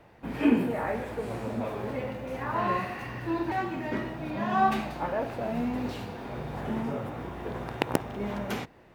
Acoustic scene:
cafe